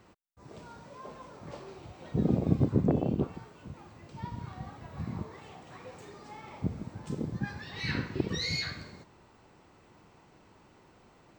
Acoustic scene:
park